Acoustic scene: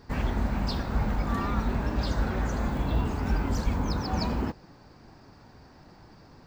park